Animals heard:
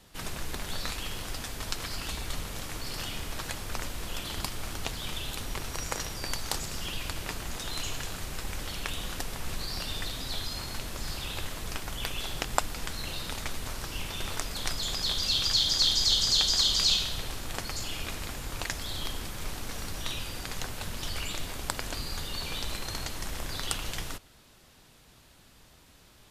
Black-throated Green Warbler, Eastern Wood pewee, Ovenbird, Red-eyed Vireo